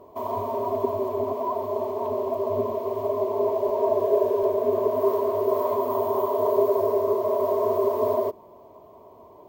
Winter Wind Mash-Up fast 2
Same as the previous one except I used Audacity to change the dynamics of the sounds with the equalization effect in audacity so that it sounds like a completely different environment. Enjoy!
I also did this dynamics thing with "Winter Wind Mash-up fast"